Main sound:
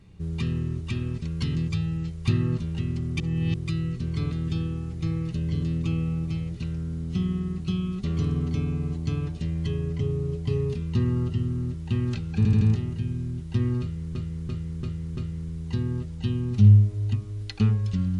guitar